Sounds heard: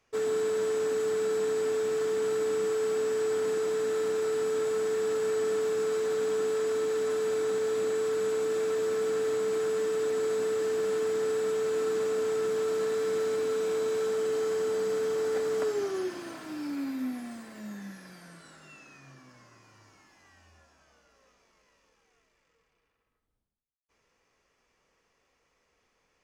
vacuum cleaner